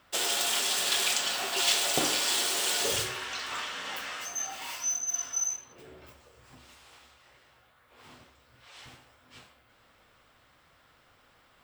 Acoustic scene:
restroom